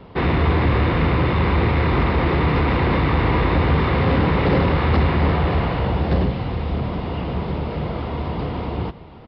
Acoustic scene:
subway